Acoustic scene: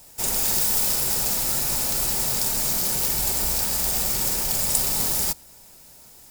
restaurant